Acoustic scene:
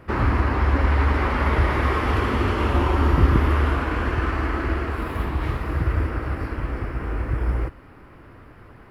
street